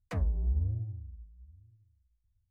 jelly kick
Kick with heavy flanger
bass-drum, bassdrum, bd, flanger, jelly, kick